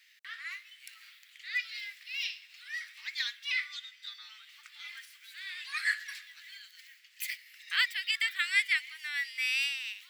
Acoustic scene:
park